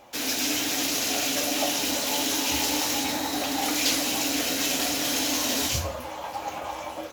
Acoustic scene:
restroom